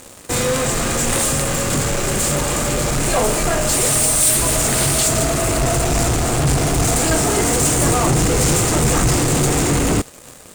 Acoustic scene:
subway